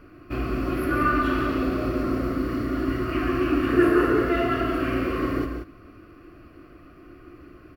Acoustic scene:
subway station